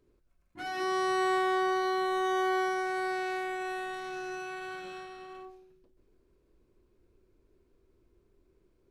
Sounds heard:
bowed string instrument, musical instrument, music